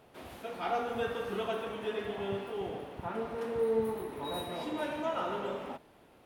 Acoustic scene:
subway station